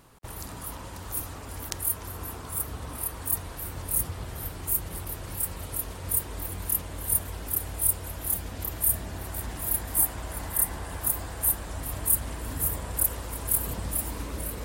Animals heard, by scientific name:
Pholidoptera griseoaptera